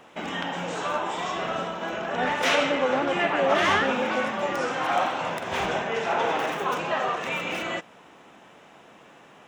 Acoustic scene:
cafe